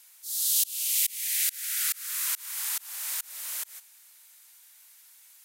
Simple Noise Sweep 140BPM
Simple noise sweep made with 3xOsc (140BPM)
sidechain, Noise, Sweep, Trance, Simple, 140BPM, 3xOsc